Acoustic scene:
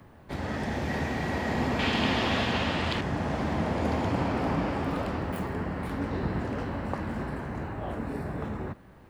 residential area